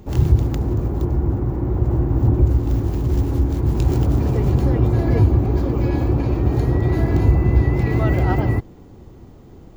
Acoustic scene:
car